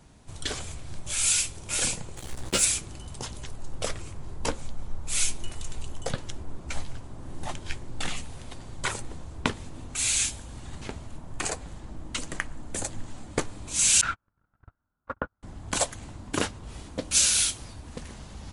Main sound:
footsteps